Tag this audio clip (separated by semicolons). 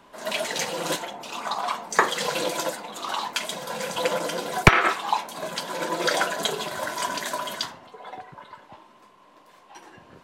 dribble; kitchen; running; sink; stream; trickle; water